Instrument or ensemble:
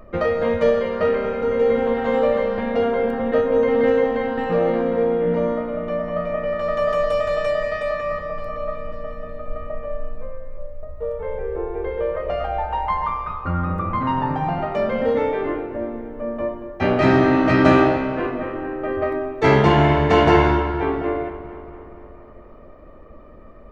solo piano